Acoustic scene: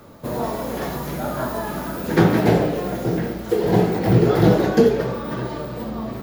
cafe